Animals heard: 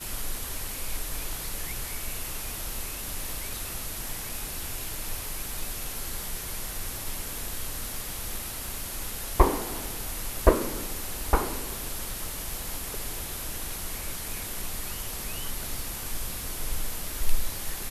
Eurasian Skylark